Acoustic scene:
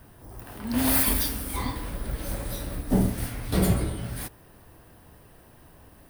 elevator